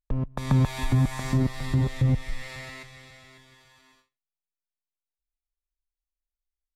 Alien Alarm: 110 BPM C2 note, strange sounding alarm. Absynth 5 sampled into Ableton, compression using PSP Compressor2 and PSP Warmer. Random presets, and very little other effects used, mostly so this sample can be re-sampled. Crazy sounds.
110, acid, atmospheric, bounce, bpm, club, dance, dark, effect, electro, electronic, glitch, glitch-hop, hardcore, house, noise, pad, porn-core, processed, rave, resonance, sci-fi, sound, synth, synthesizer, techno, trance